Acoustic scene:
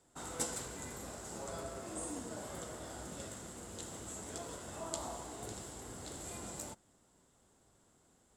subway station